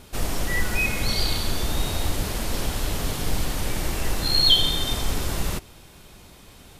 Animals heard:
Eastern Wood pewee, Wood Thrush